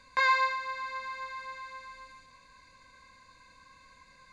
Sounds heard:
keyboard (musical), musical instrument, music